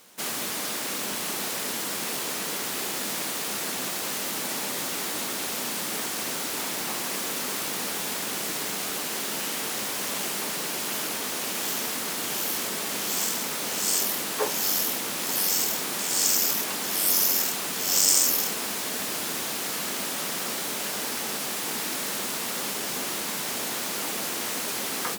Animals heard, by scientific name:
Myrmeleotettix maculatus